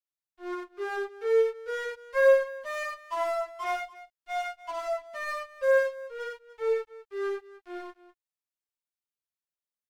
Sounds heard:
wind instrument and woodwind instrument, musical instrument, music